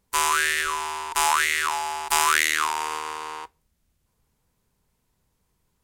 Sounds captured during some interaction between me and a mouthharp I bought in Vietnam (Sapa). Marantz PMD670 with AT825. No processing done.
mouthharp, harp, metal, metallic